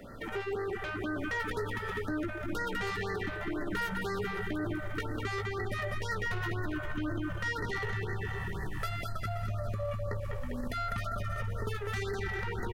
impro indian echo
Impro guitar Indian style with some echo sounds like sitar :)